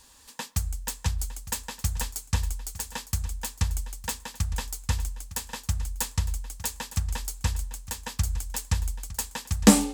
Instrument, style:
drum kit, afrobeat